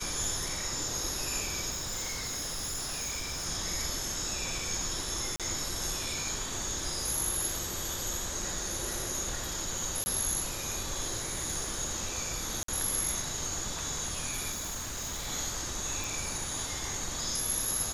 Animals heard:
Hauxwell's Thrush